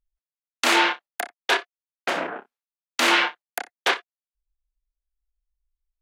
Glitch beat loop
Processed Beat loop 100bpm. Glitchy, dark and a metallic. Falls behind beat intentionally.
Beat, Dark, Glitch, Industrial, Loop, Trance